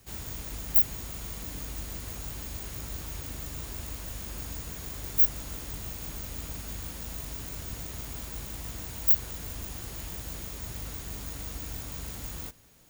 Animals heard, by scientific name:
Steropleurus brunnerii